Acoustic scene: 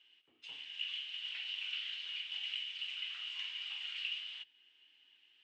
restroom